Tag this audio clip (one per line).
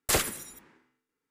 shot
arms
military